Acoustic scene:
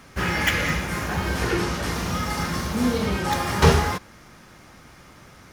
cafe